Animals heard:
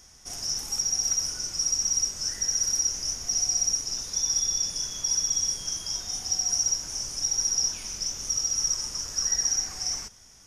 Amazonian Grosbeak, Piratic Flycatcher, Plumbeous Antbird, Ruddy Pigeon, Screaming Piha, Thrush-like Wren, White-bellied Tody-Tyrant, unidentified bird